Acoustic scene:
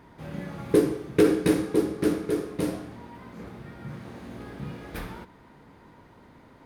cafe